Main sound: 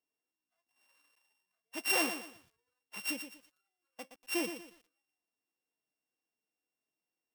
sneeze